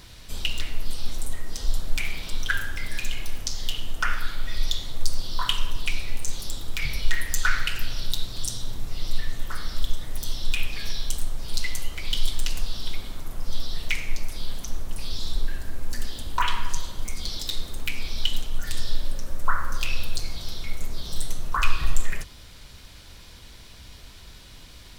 Dripping B18h30m06s08apr2013
Mono ambient of water drops recorded in an unfinished, abandoned house in spain. The room had raw concrete walls and was kind of big, hence the natural reverb. Recorded with an Sennheise ME66 Directional Mic on a Fostex FR2-LE.
Doing so, the noise should be at an acceptable level.
water, drops, building